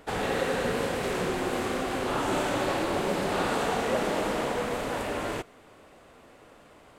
Swimming pool , indoor, large
Strasbourg old municipal baths in the main swimming pool.
Very large
1 boom schoeps Mk 41
2 and 3 Stereo Schoeps ortf
pool, strasbourg, indoor, municipal, baths, swim, swimming